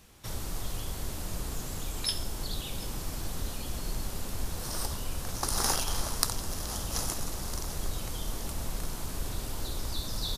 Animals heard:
Blackburnian Warbler, Hairy Woodpecker, Ovenbird, Red-eyed Vireo